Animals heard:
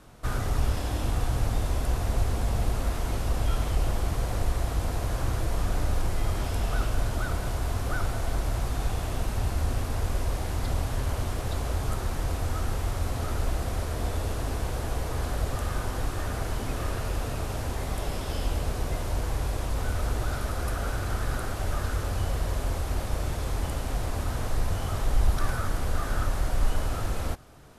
American Crow